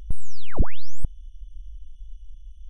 clothoid 1s imag
Imaginary part of the clothoid curve (Euler spiral) as complex analytic signal.
synthesis, spiral, function, clothoid, euler